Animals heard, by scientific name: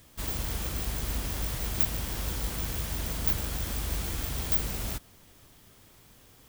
Poecilimon zimmeri